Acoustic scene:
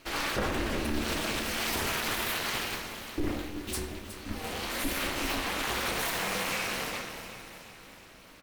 elevator